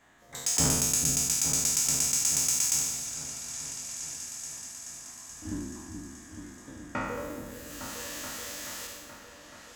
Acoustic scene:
kitchen